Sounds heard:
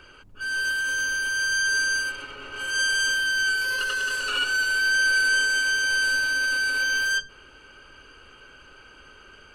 bowed string instrument, musical instrument, music